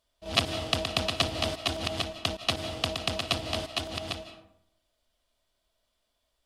sound-design created from chopping up some percussive loops in Ableton Live and Adobe Audition